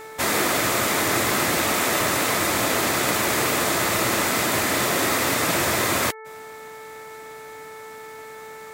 A recording of my laptop running late at night at full capacity while I was making a song. Used this myself, and I will link when the song is posted. This can be looped as long as you want.